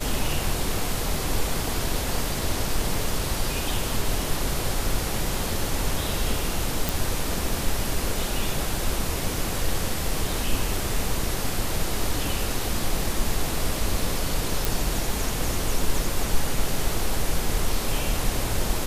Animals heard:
Black-and-white Warbler, Red-eyed Vireo